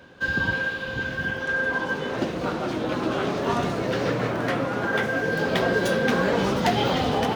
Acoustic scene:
subway station